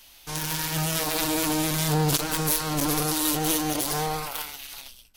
A large bumblebee recorded using a Sony PCM D50 with the built-in mics.
Bumble-bee, insect, Bee